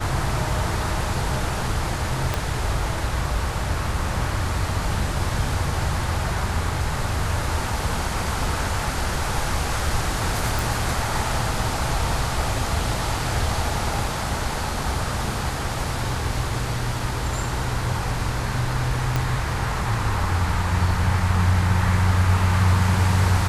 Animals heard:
unidentified bird